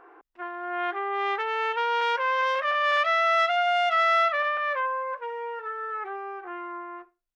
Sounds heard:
trumpet, brass instrument, musical instrument, music